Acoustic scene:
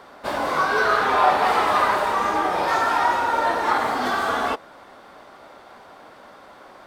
crowded indoor